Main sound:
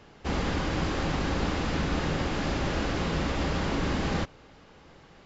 valve